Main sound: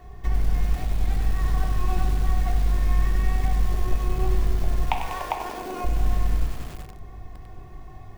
mosquito